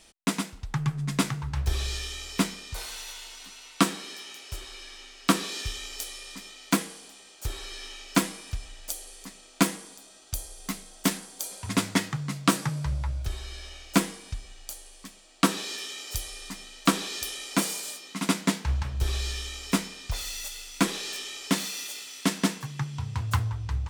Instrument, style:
drum kit, pop